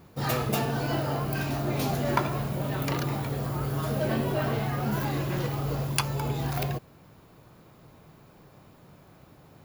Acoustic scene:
restaurant